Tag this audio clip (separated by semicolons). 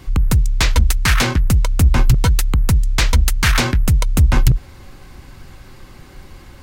101bpm; beat; boss; cheap; distortion; drum; drum-loop; drums; engineering; eq10; equalizer; loop; machine; md2; Monday; mxr; operator; percussion-loop; PO-12; pocket; rhythm; teenage